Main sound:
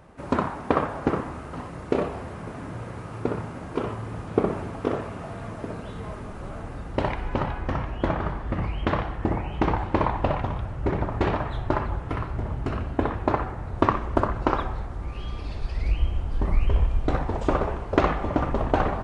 hammer